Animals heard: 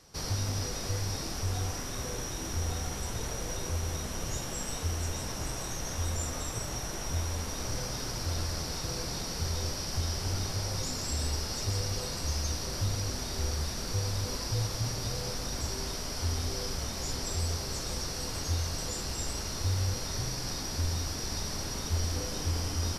Andean Emerald